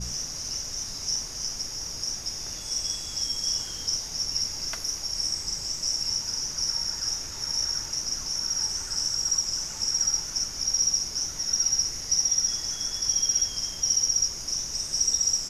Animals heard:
Amazonian Grosbeak, Black-faced Antthrush, Thrush-like Wren, unidentified bird